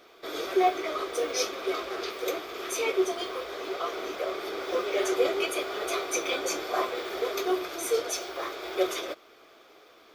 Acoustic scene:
bus